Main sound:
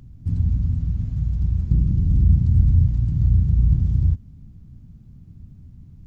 drums